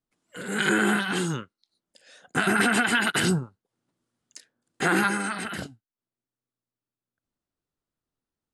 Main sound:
throat clearing